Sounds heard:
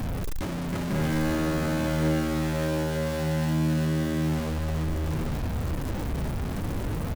bowed string instrument, musical instrument, music